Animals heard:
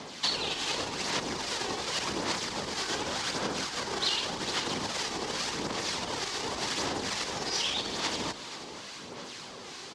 Red-eyed Vireo